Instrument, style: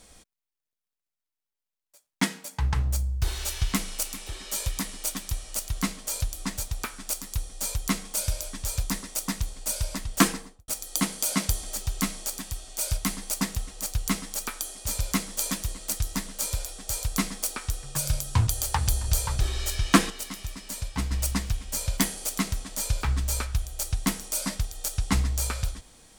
drum kit, jazz